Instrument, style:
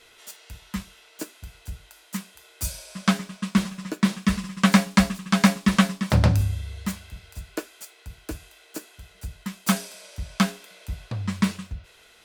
drum kit, latin